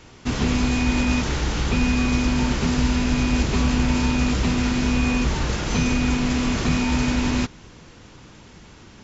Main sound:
slide rail